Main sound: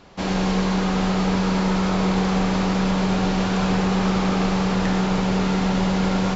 pump